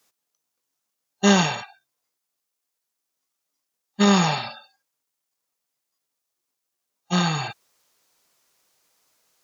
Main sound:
sigh